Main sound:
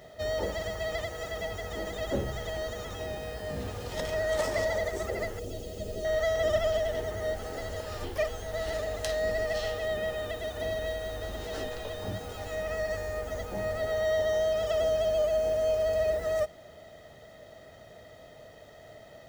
mosquito